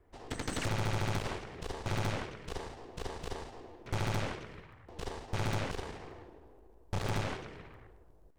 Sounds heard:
gunshot and gunfire, explosion